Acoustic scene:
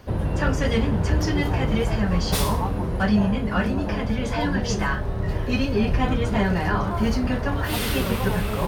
bus